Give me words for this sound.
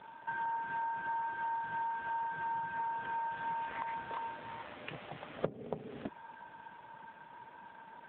180820 Boxing bell, various rings dings pulses close distant, Soulpepper TORONTO
Various rings and dings from boxing bell.
ring, ding, bell, boxing